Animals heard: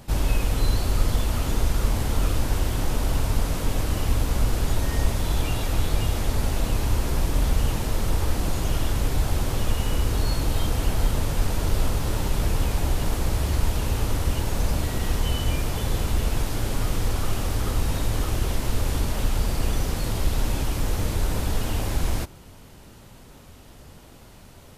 Black-capped Chickadee, Hermit Thrush